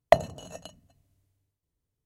stone on stone impact4
stone falls / beaten on stone
impact, concrete, strike, stone